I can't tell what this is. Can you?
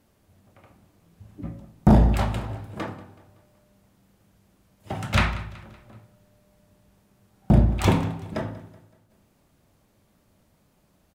Toilet door1
Old door opening-closing in an old house
Zoom H6 recording
closing, open, opening, toilet